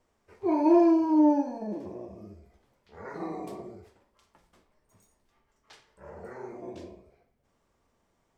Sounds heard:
dog, domestic animals and pets, animal